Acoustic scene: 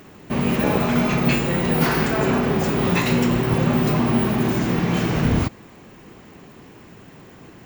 cafe